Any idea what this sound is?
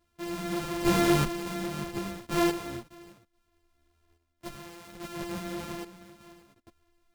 House Fly
A fly happened to be in my office, so we had a little recording session.
bug-sound, buzz, buzzing, fly, house-fly, insect